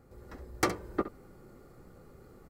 Electric Swtich - Short 3
Bathroom Light switch
bathroom, light, switch